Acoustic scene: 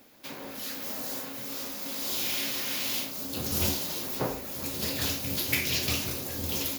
restroom